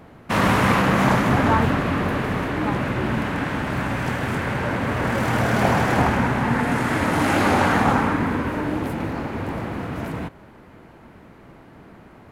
130216 - AMB EXT - Tower Bridge
Recording made on 16th feb 2013, with Zoom H4n X/y 120º integrated mics.
Hi-pass filtered @ 80Hz. No more processing
Ambience from tower bridge traffic. take on the middle of the road
doppler, tower, london, traffic, bridge